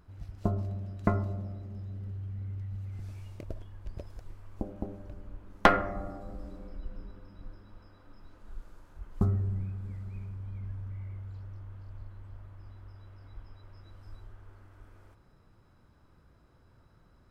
03 metal kicks
me kicking in a huge metal structure up in a mountain + distant birds and ambiance.
snare, kick, metal